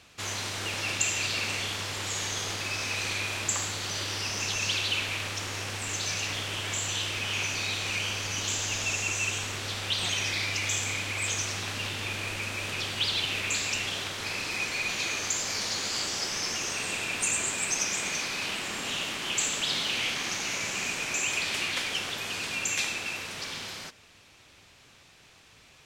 A sound rich recording of a swamp in Illinois. Recorded on Saturday June 25th, 2016 at 8:30AM using two Sennheiser ME66 microphones going into a Marantz PMD661. It was a very warm and humid when this recording was captured...watch out for the LOUD woodpecker knocking in the first 10 seconds of this sound-scape. Enjoy
birds, field-recording, insects, nature, summer, swamp, woodpecker-knock